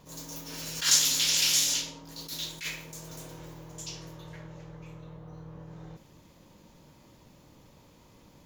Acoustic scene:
restroom